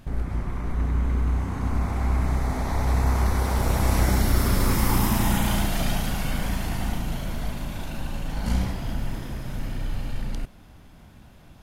Semi without trailer
Recorded the 20th of January, 2020 in Las Vegas, NV on a Tascam DR-05x internal mics.
A semi truck without a trailer was passing by as I started the recording.
automobile, truck